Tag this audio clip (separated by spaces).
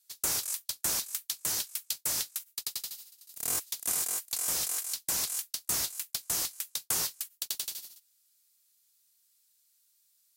120BPM rhythmic electro electronic